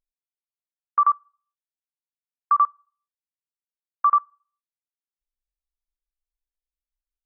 scanner blip
This is almost identical to a scanner sound on one of my sound effects CDs. I matched the pitch and wave shape using the FM synth and various tools in Sound Forge 8. I started with a .06 second sine wave at 1.2Hz - dropped it a bit.